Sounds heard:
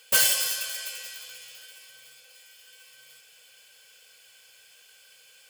hi-hat, cymbal, percussion, musical instrument, music